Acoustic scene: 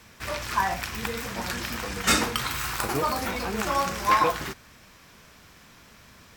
restaurant